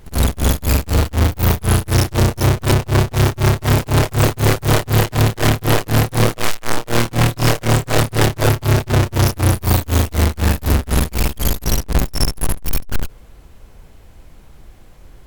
There's been a breach in the hackframe. Prepare to launch diagnostic security mi55iles.
machine, abstract, breach, electronic, glitchmachine, droid, distorted, hack, click, crunchy